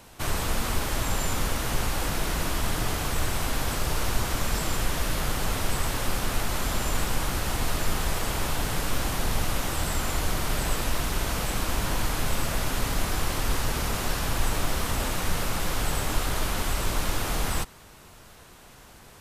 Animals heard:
Cedar Waxwing, Golden-crowned Kinglet